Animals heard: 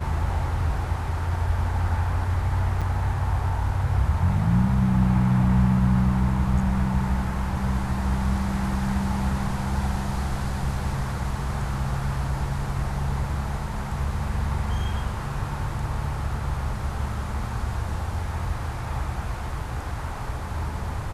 unidentified bird